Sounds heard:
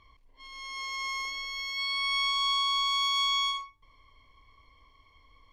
bowed string instrument, musical instrument, music